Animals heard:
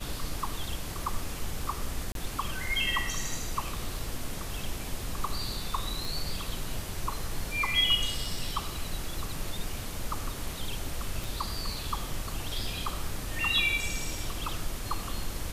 Eastern Wood pewee, Red-eyed Vireo, Unknown Mammal, Winter Wren, Wood Thrush